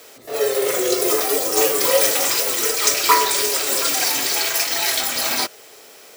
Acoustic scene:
kitchen